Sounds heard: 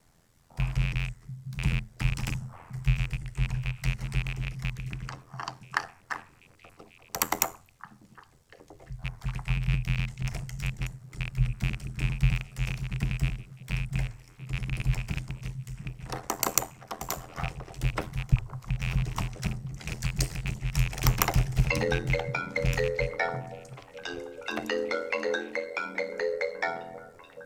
keyboard typing, phone ringing